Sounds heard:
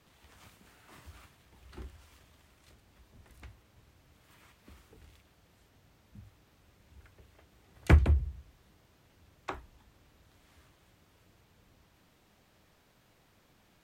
footsteps, wardrobe drawer open close